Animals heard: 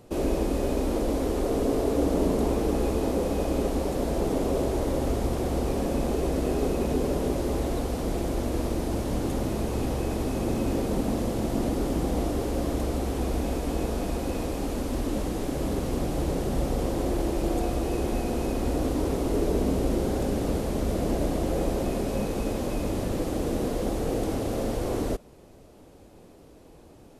Tufted Titmouse